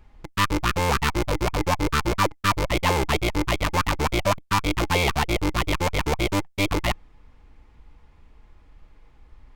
FunkySynth Retweek Talkboxer-wha 116bpm
Another talkbox effect this time applied to a sequenced gated synth.
4 bar, 116 bpm
The sound is part of pack containing the most funky patches stored during a sessions with the new virtual synthesizer FM8 from Native Instruments.
abstract, electro, electronic, funk, funky, gate, lead, live, loop, modulation-wheel, rhythym, riff, sequence, soundesign, synth, synthesizer, talkbox, wha-wha